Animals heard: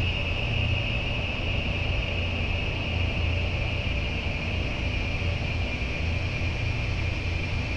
American Robin, Red-eyed Vireo